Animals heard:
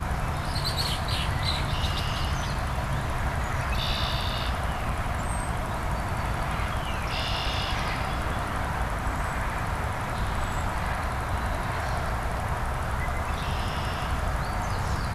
American Goldfinch, Red-winged Blackbird, unidentified bird